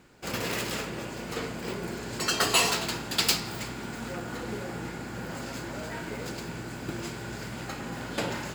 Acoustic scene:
cafe